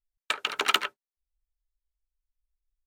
A Simple Button recorded with Zoom H6 In Studio Conditions Check out entire Buttons and levers pack!
select, sfx, switch